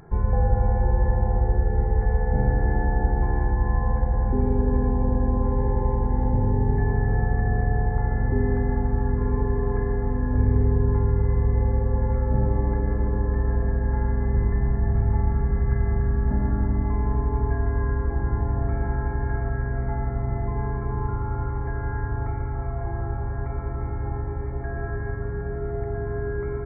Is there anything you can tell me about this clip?
The Ghoulsomes
This is another spoopy long background music type thing I've thrown together with pitch shift and time stretch and echo. This one is a bit long to sit through and feels to me like it often needs more space in it, but I have no idea what I'm doing so I'm stuck with what I've got. For background creepy mood stuff there are definitely some good 30ish second stretches in there that are different enough from each other to suit somebody somewhere though, I'm sure.